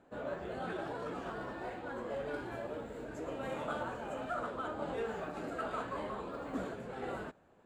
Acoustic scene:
crowded indoor